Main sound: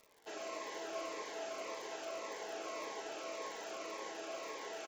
fan